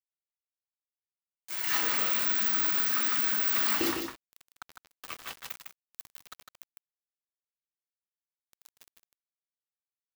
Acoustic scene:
restroom